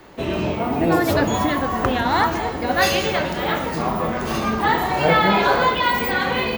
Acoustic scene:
cafe